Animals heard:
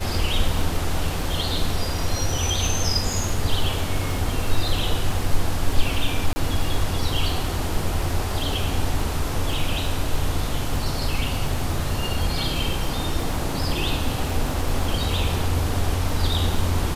Black-throated Green Warbler, Hermit Thrush, Red-eyed Vireo